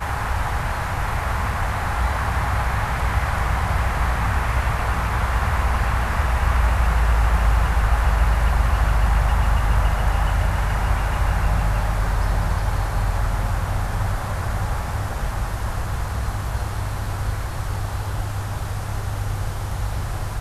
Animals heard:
Northern Flicker